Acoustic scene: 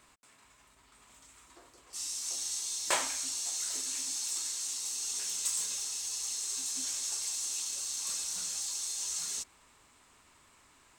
restroom